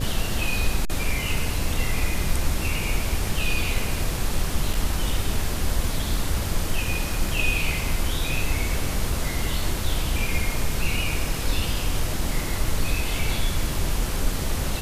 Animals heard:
American Robin, Black-throated Green Warbler, Blue-headed Vireo